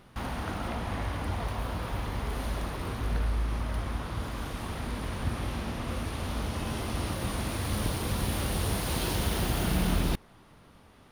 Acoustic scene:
street